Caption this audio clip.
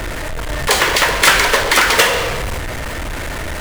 This sound is when someone takes soap in the bathroom to clean its hands.
UPFCS12, campus-upf, bathroom